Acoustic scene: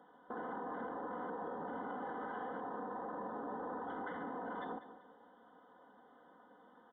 residential area